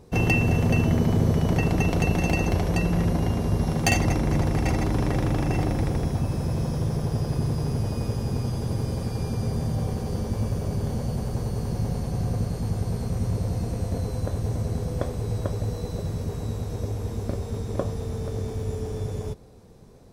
Two glasses standing on top of a washing machine in action.
Recorded with Zoom H2. Edited with Audacity.
vibrator, glass, rumble, vibration, washing-machine, washer, clang, collision